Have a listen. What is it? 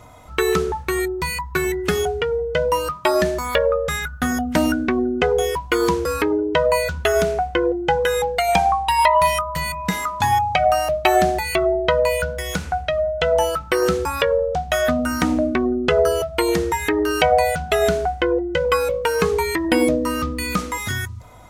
Arcade Game Loop
A simple loop for an arcade game.
If requested: I can make some modifications, including adding a winning/losing measure or two. Or I can make this available with alternative licensing on a case-by-case basis.
I couldn't figure out how to export this as a perfectly timed loop from GarageBand: it always added a few seconds of (near) silence as the sounds faded away. Does anyone know how to do this? I ended up manually chopping off the unwanted (near) silence in Audacity, but it was hard to do an imperfect. ("There must be an easier way!")
arcade-game, loop, arcade-game-loop